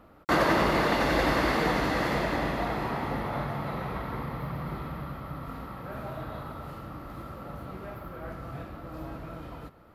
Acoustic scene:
subway station